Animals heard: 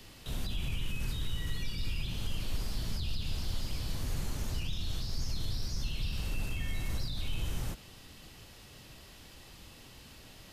Common Yellowthroat, Hermit Thrush, Ovenbird, Red-eyed Vireo, Wood Thrush